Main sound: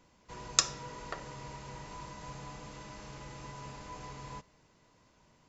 valve